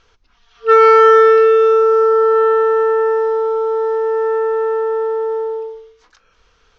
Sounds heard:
wind instrument and woodwind instrument, musical instrument, music